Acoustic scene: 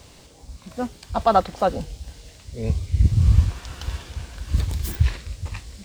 park